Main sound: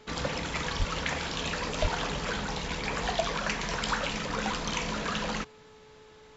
pump